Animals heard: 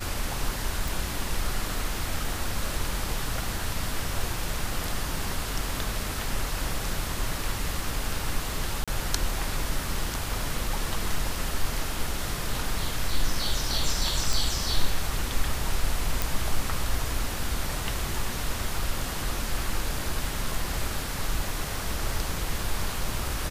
Golden-crowned Kinglet, Ovenbird